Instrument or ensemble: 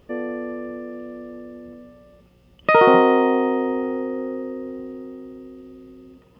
electric guitar